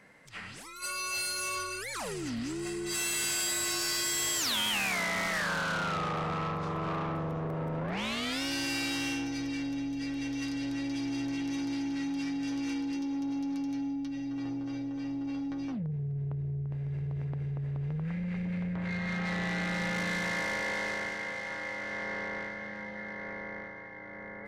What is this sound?
Ya Weirdo
Kinda weird sound for the Morphagene. No splices set. Great live sound.
weird, morphagene, styled, strange, mgreel, synthesized